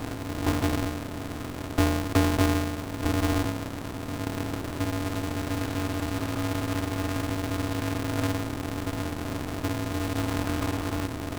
Glasses being put on a table, followed by two drinks being poured. Recorded in my house on an AT2020.
liquid, drink, cocktail